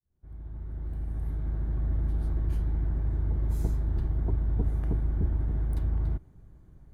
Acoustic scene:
car